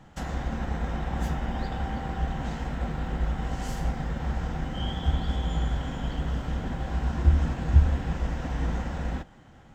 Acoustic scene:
residential area